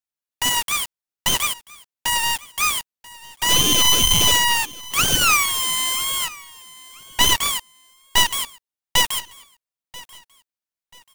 rubber duck -CsG-
duck, rubber, soundtoy, squeak, squeaking, squeaky, toy, tweet